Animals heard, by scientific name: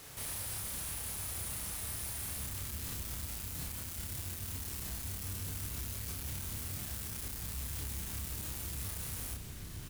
Chorthippus biguttulus